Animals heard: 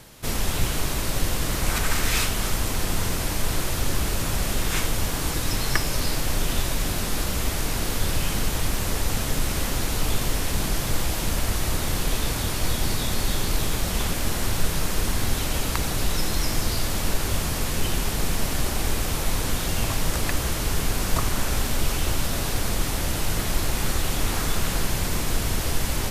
Ovenbird, Yellow-rumped Warbler